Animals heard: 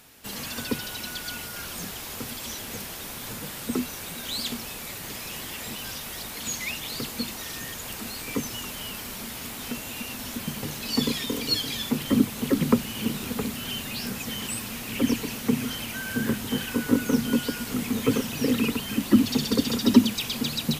White-headed Buffalo-Weaver